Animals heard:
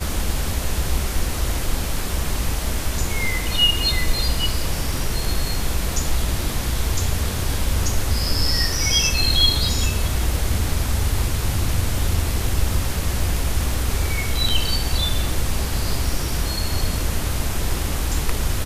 Black-throated Green Warbler, Hermit Thrush, Ovenbird